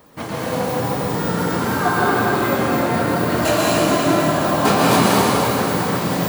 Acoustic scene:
crowded indoor